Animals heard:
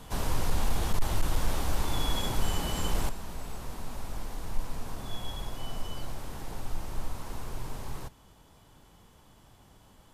Black-capped Chickadee, Golden-crowned Kinglet, Ovenbird